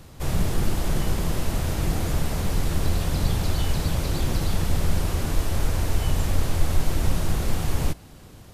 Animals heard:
Ovenbird